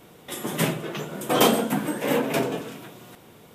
elevator opening
Dover Impulse traction elevator
Recorded in 2012 with an iPhone 4S
opening, open, doors, door, elevator